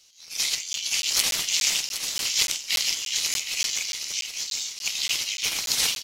delphis FOLIE 2
crisp, crunch, fx, paper